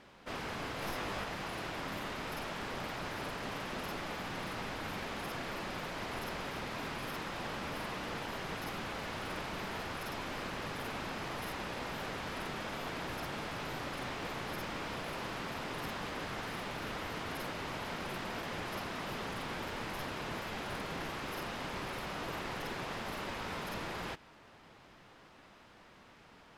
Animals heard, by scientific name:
Pholidoptera griseoaptera